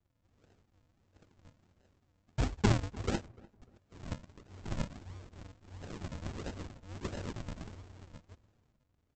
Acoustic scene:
kitchen